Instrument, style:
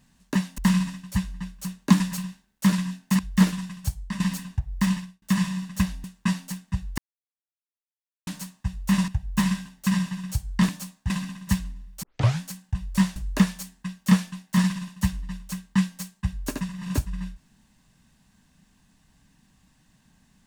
drum kit, neworleans